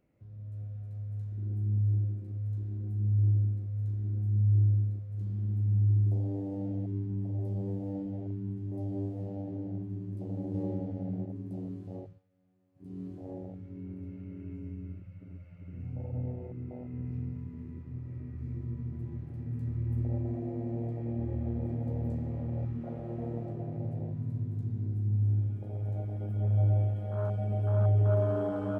Sad Alone Orchestra Strings Vocal Choir Drama Noise music Mood Surround
Alone, Choir, Contemporary, Drama, Modern, Mood, music, Noise, Orchestra, Sad, Slow, Sound, Strange, String, Strings, Surround, Thriller, Vocal, Wait, Walk